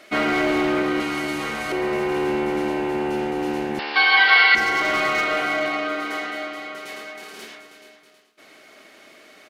Futuristic Threathing March
Synth, bass strings, digital snare, futuristic sound effects. Haunting, threatening, spooky.
dark, idm, piano, glitch, futureistic, space, star, approaching, threatening, spooky, haunting, haunted, evil, planetary, war, spook, threatning, sound-effects, fx, spacy, stars, beat, future, threat, futuristic, march